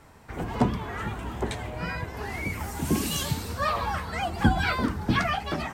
Kids Playing Sound Effect
Hello. Greeting. I went with my daughter in one park and recorded the sound of all children playing. Hope you will enjoy this sound in your project.
children, kid